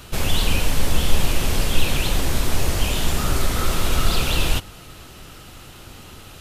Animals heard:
American Crow, Red-eyed Vireo